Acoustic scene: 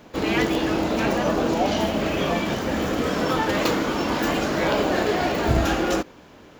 crowded indoor